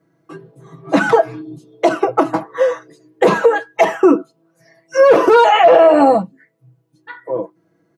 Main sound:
cough